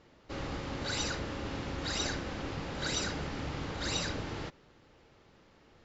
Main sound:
slide rail